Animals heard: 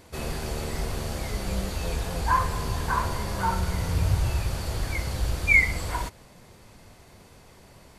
Yellow-backed Oriole